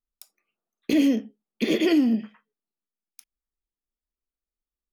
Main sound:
throat clearing